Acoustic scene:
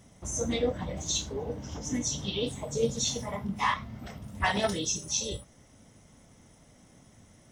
bus